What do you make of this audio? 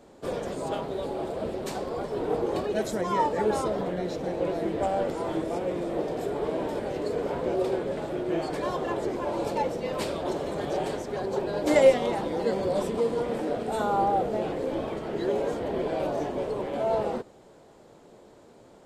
Floor trading1
Ambient sounds on the trading floor before the opening bell, walking on the trading floor, groups of people talking in the background, friendly chatter,
calls, crash, cry, derivatives, exchange, floor, floor-trader, floor-trading, futures, hedge, money, open, open-outcry, options, out, pit, Pit-trading, puts, stock-market, stocks, trader